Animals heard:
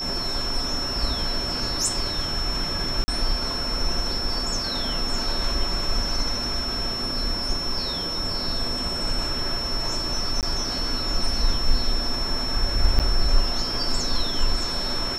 Common Tody-Flycatcher, Rufous-collared Sparrow, Yellow-faced Grassquit